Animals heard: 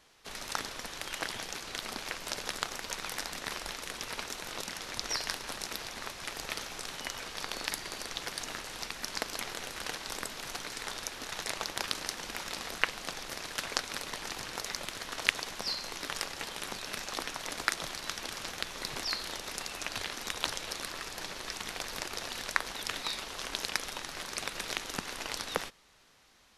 Iiwi, Warbling White-eye